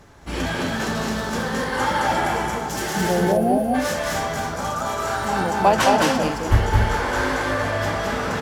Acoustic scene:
cafe